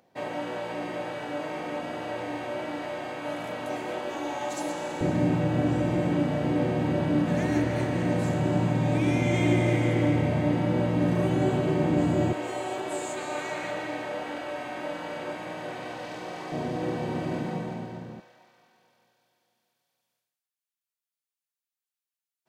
ambience horrible nightmare